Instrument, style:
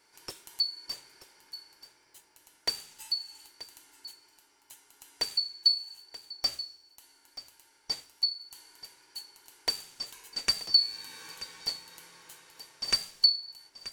drum kit, rock